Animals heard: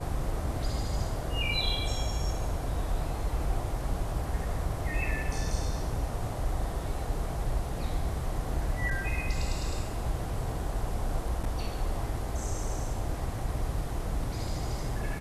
Wood Thrush